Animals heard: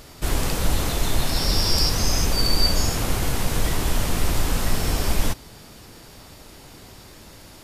Black-throated Green Warbler, Yellow-rumped Warbler